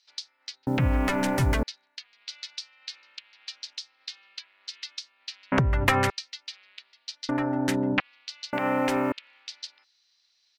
Nodens (Field Song)
This is a short loop made for a video game. A relaxing but lighthearted piece that I imagined for a menu screen or on a field/park/cutscene of some sort. It doesn't strike me as something suitable for motion, but it is available for any use.
game, music, sample, video